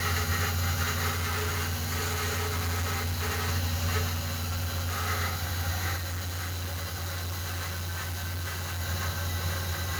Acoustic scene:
restroom